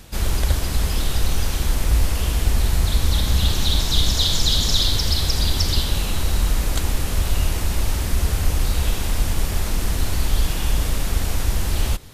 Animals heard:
Ovenbird, Red-eyed Vireo